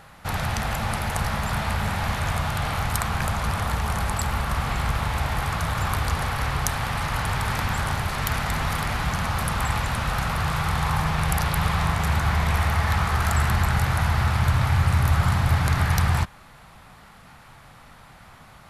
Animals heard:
unidentified bird